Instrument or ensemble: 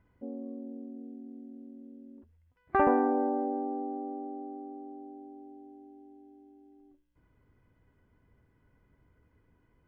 electric guitar